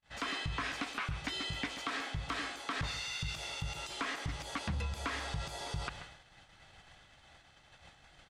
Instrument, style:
drum kit, latin